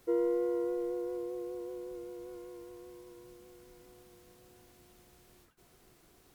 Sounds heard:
guitar, plucked string instrument, musical instrument, music